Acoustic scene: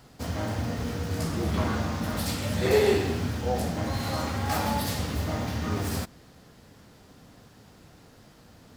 cafe